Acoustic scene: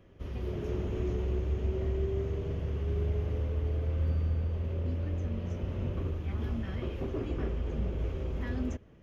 bus